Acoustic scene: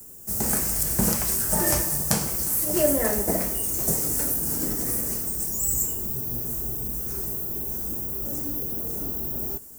elevator